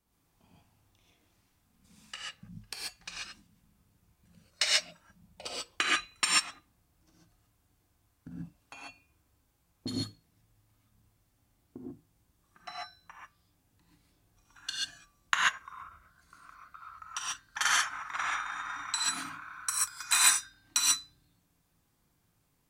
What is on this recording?
teatime serving tea carolyn
proper bone china tea service - clinks nicely
drink, tea, people, recording